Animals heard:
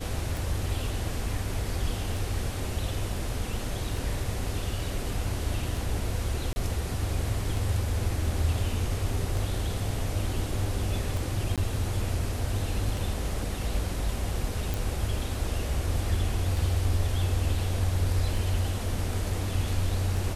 Red-eyed Vireo